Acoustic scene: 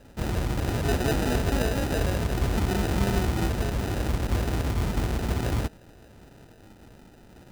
residential area